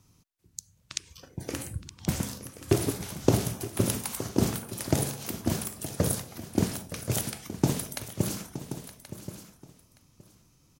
Footsteps - Stairs
Walking up concrete stairs
steps, shoes, foley, walk, stomp, footsteps, indoors, climbing, walking, boots, concrete, stairs